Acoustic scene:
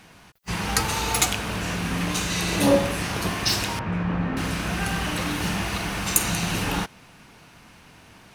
restaurant